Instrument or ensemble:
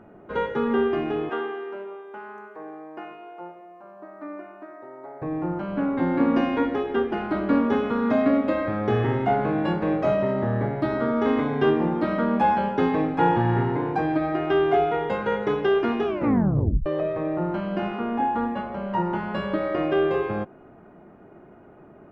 solo piano